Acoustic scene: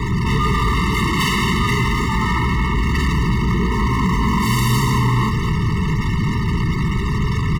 cafe